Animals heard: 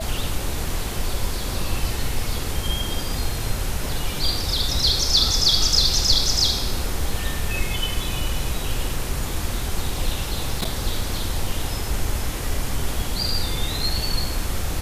Blue-headed Vireo, Eastern Wood pewee, Hermit Thrush, Ovenbird